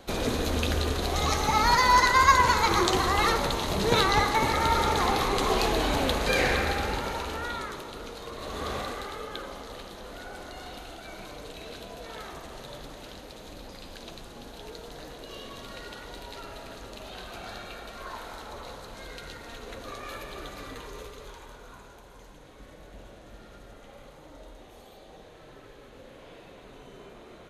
museum atmos
General atmosphere recorded in the National Museum of Scotland, Edinburgh.
Recorded on a Sharp Mini disc recorder and an Audio Technica ART25 Stereo Mic
ambience, atmos, hall, museum, people